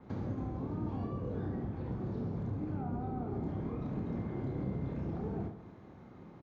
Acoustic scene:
park